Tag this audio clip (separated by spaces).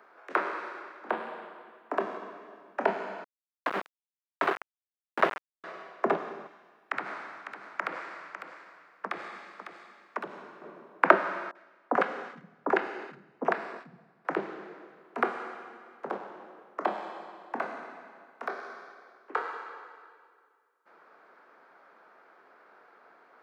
footsteps foot stereo hall layer floor feet wood boots boot walking synthesis reverb walk steps binaural